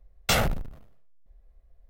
Retro, Pirate Cannon Shot
If you enjoyed the sound, please STAR, COMMENT, SPREAD THE WORD!🗣 It really helps!